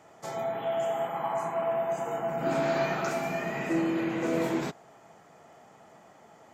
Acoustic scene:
subway station